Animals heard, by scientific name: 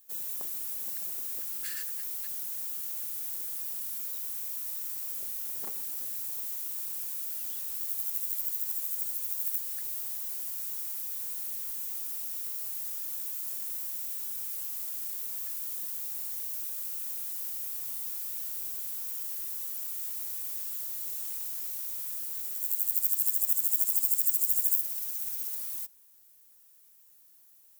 Omocestus bolivari